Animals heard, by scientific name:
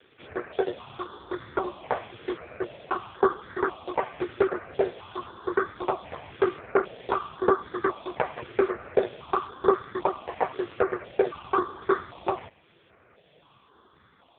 Adenomera marmorata, Boana faber